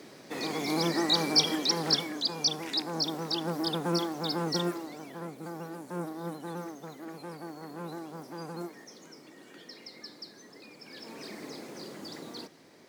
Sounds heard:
buzz, bird, insect, wild animals, animal